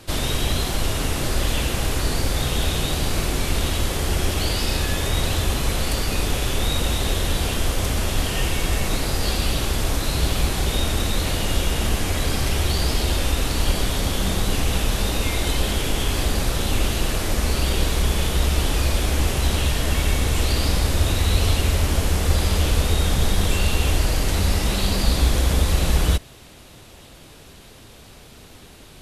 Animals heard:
American Robin, Eastern Wood-Pewee, Red-eyed Vireo